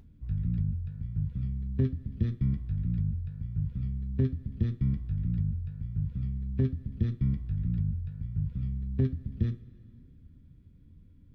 FunkBass GrooveLo0p G#m 11
Funk Bass Groove | Fender Jazz Bass
Bass-Groove, Drums, Ableton-Bass, Bass, Jazz-Bass, Soul, Bass-Sample, Funk, Bass-Samples, Beat, Fender-PBass, Fender-Jazz-Bass, Compressor, Hip-Hop, New-Bass, Fretless, Synth-Loop, Ableton-Loop, Synth-Bass, Bass-Loop, Funk-Bass, Funky-Bass-Loop, Loop-Bass, Groove, Bass-Recording, Logic-Loop